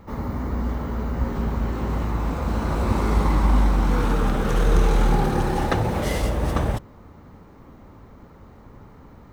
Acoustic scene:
residential area